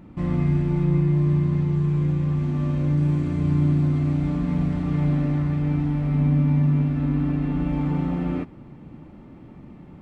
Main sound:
piano